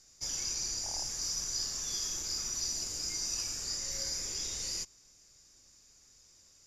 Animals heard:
Buff-throated Saltator, Gray-fronted Dove, Plumbeous Antbird